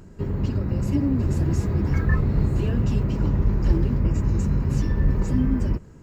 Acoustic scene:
car